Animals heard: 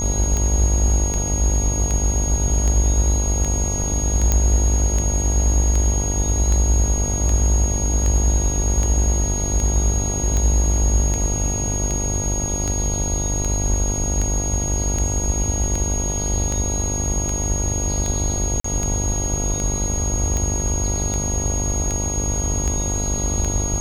American Goldfinch